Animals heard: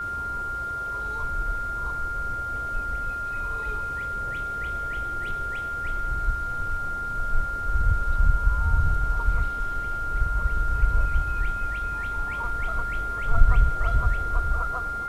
Canada Goose, Northern Cardinal, Tufted Titmouse